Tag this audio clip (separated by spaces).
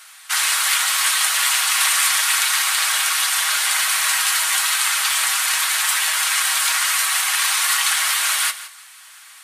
lightning rain nature thunderstorm weather thunder storm thunder-storm